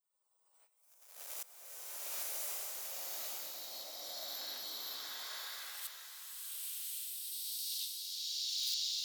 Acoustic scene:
kitchen